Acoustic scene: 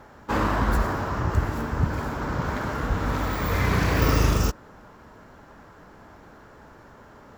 street